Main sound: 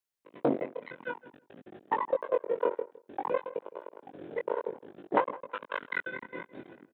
mosquito